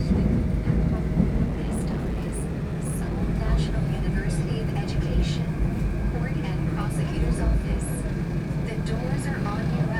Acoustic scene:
subway